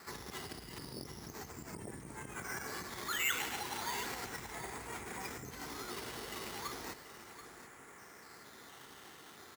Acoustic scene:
residential area